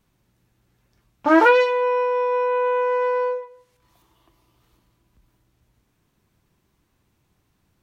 shofar blast medium length two tone
this is a medium length two-tone shofar blast
Jewish, shofar, trumpet